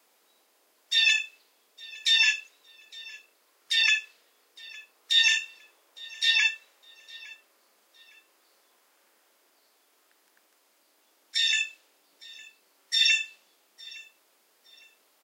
Blue Jay 1 - Grand Pre - Wolfville NS
birdsong, field-recording